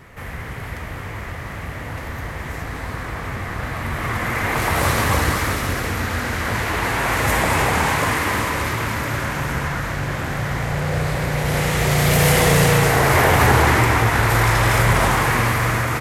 Cars ambience passing R-L on wet road
Several cars passing from right to left on a wet road.
Some horns.